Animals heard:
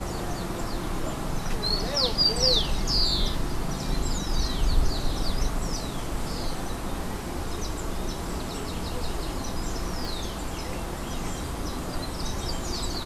Rufous-collared Sparrow